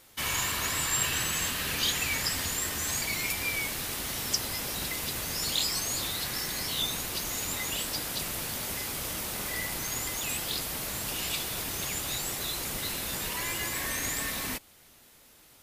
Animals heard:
Red-cheeked Cordonbleu, Red-rumped Swallow